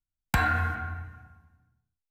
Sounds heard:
thump and thud